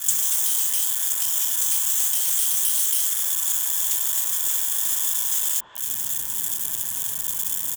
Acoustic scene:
cafe